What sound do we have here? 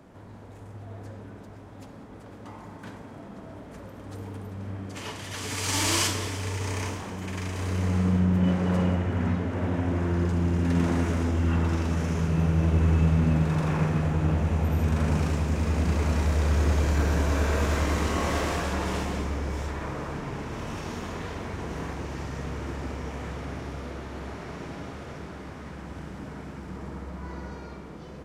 200714 1223-2 FR JetFighters
Air force parade during French National Day. (airplanes, 2nd file)
I made this recording on July 14th (which is the French National Day), from my balcony, located in the suburbs of Paris (France)
One can hear jet fighters flying over the silent town, some cars passing by in the street, voices of some people watching the show, and some rain drops flying in the air.
Recorded in July 2020 with an Olympus LS-P4 and a Rode Stereo videomic X (SVMX).
Fade in/out applied in Audacity.
air-force, street, pilot, jet, parade, airplanes, France, aircraft, soldiers, fighters, city, field-recording, noise, town, military, flight, airplane, army, atmosphere, soundscape, show, plane, ambience, fighter, fly, national-day, aircrafts, planes, suburbs, Paris